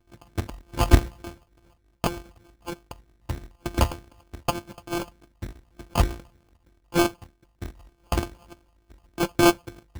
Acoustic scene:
kitchen